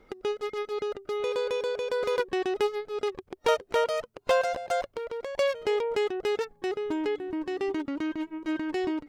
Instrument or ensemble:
acoustic guitar